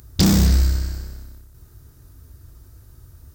00 Eqx Beezlfs C1
Mapped multisampled patch created with synthesizer Equinox.